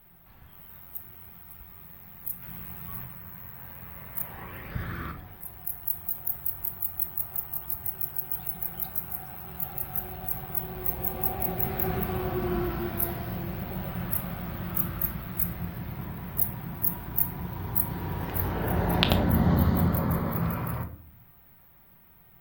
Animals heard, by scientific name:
Pholidoptera griseoaptera